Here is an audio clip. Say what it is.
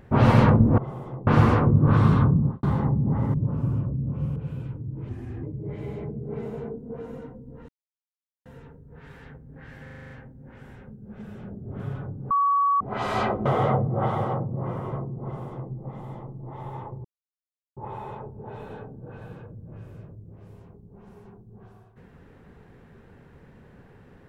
sci-fi 01
Original track has been recorded by Sony IRC Recorder and it has been edited in Audacity by this effects: Flanger.